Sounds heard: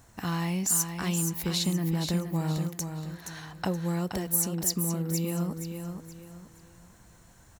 female speech and woman speaking, speech, human voice